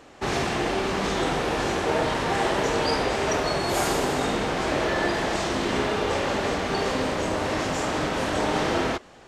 Call to Prayer at Marina Mall
Call to prayer recorded inside Dubai Marina Mall, as shoppers continue about their business.
azan, mall, shopping, adhn, Call-to-prayer